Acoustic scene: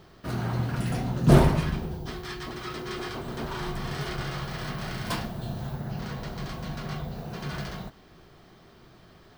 elevator